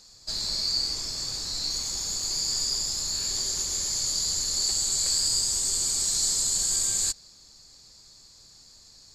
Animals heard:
Little Tinamou, Tawny-bellied Screech-Owl